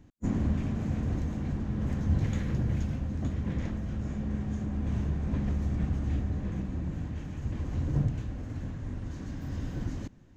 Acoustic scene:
bus